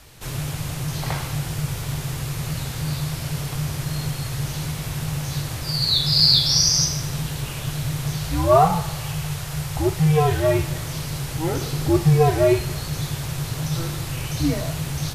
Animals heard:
Black-throated Blue Warbler, Black-throated Green Warbler, Least Flycatcher